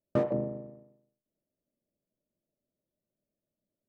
Short discrete error sounds, could be used for game sounds.
bleep, blip, button, click, clicks, error, event, fail, game, glitch, menu, mistake, sfx, wrong